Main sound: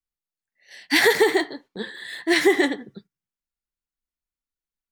laughter